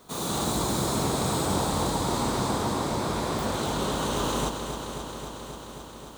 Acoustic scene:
street